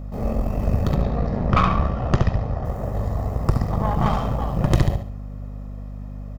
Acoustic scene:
park